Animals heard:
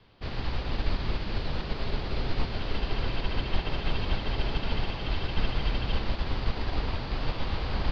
Red-breasted Nuthatch